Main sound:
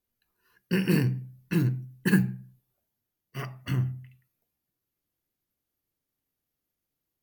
throat clearing